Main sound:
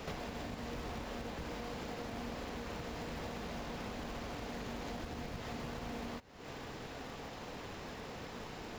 fan